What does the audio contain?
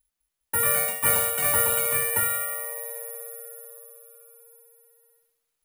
A Sharp Piano Sample